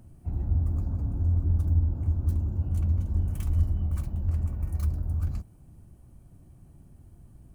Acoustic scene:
car